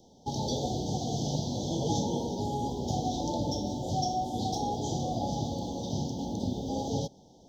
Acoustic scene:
crowded indoor